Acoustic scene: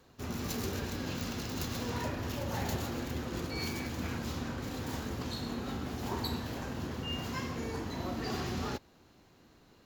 subway station